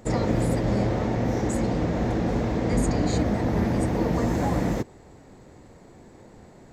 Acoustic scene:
subway